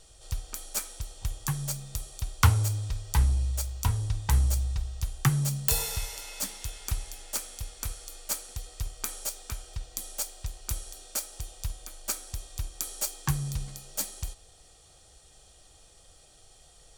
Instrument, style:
drum kit, latin